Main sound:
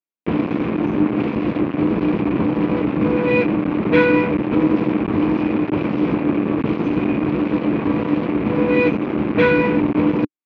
slide rail